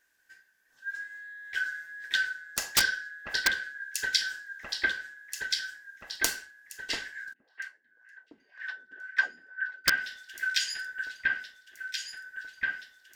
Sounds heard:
door open close, footsteps, light switch, phone ringing